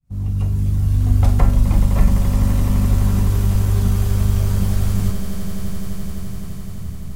Acoustic bass test 2
Superlux S241/U3 small diaphragm condenser mic_Schertler UNICO II_Tascam RW4U_no editing and no effects
clamp, superlux, test, u3